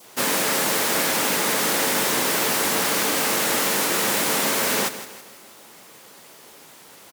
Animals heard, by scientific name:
Chorthippus brunneus